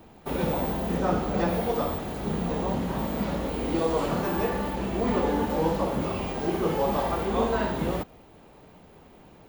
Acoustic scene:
cafe